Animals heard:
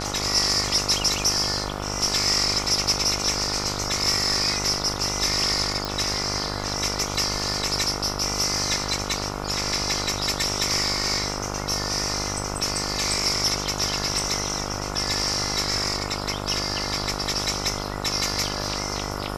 Helmeted Guineafowl